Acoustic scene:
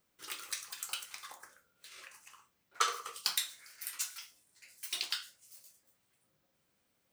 restroom